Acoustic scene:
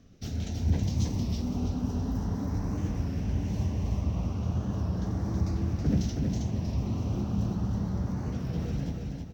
bus